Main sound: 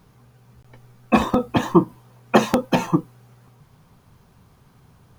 cough